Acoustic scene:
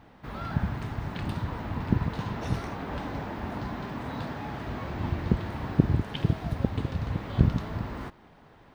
residential area